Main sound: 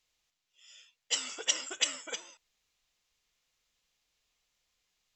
cough